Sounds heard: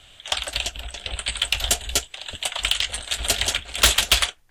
computer keyboard, typing, domestic sounds and home sounds